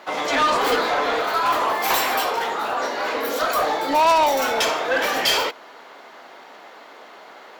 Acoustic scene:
restaurant